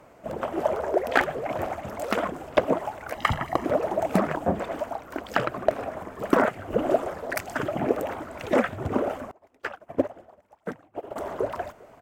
Kajakki, melonta, kanootti / Canoeing, a plastic canoe, kayak, paddling on a calm lake, going ashore at the end
Muovinen kajakki. Melomista tyynessä vedessä järvellä. Lopussa jarrutus ja kajakki lipuu rantaan.
Paikka/Place: Suomi / Finland / Vihti, Hiidenvesi
Aika/Date: 02.08.2001
Finland, Kanootit, Field-Recording, Yleisradio, Suomi, Yle, Soundfx, Veneily, Tehosteet, Vesiliikenne, Finnish-Broadcasting-Company, Boating